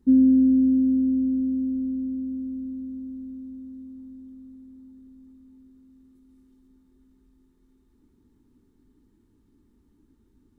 Sansula 02 C' [RAW]
Nine raw and dirty samples of my lovely Hokema Sansula.
Probably used the Rode NT5 microphone.
Recorded in an untreated room..
Captured straight into NI's Maschine.
Enjoy!!!
acoustic, kalimba, mbira, metal, note, one-shot, percussion, raw, recording, sample, sample-pack, sampling, sansula, simple, single-note, thumb-piano, tine, tines